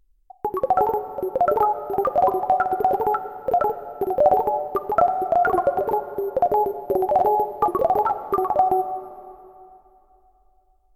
Little Robot Sound
Little robot voice that sounds a lot like Telly Vision (from Chibi-Robo). It's a no-words-voice, so you can use it in videogames or in a kawaii world or wherever you want!
chibi-robo, arcade, soundeffect, artifical, videogame, robot, computer, robotic, video-game, speech, game, littlerobot, sci-fi, voice, kawaii, lo-fi